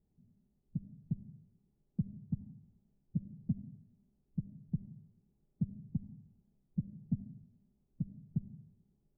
Simple heart beat sound I made for anyone to be able to use in any project 100% free.